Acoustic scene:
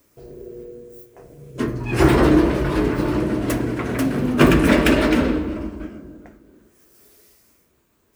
elevator